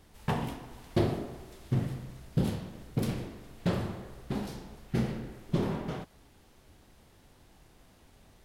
Door opening stairs walking
A quiet staircase between two floors in an old house in Berlin. A woman opens a old wodden door on the upper floor, then closes it and walks downwards. She passes the microphone from right to left and walks three floors down.
old, creaky, footsteps, door, field-recording, squeak, wooden, berlin, germany, opening, stairs, walk, close, squeaking, wood, down, creak, open, german, steps, walking, squeaky, feet, closing, floor, woman, stair, stereo, house, staircase